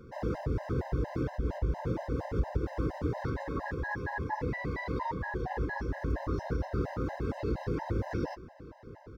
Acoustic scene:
subway